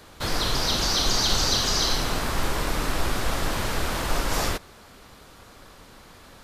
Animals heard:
Ovenbird